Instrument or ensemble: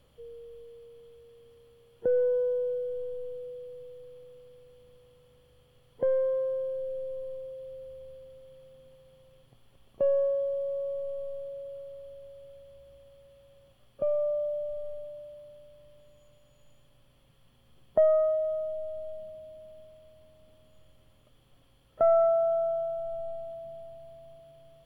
electric guitar